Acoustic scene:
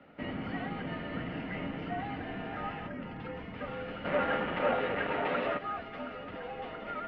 car